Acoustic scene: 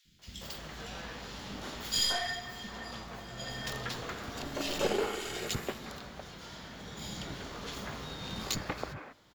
restaurant